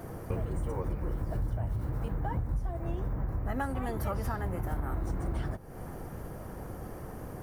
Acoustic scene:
car